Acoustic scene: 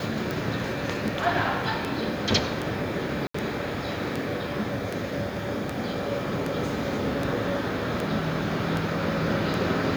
residential area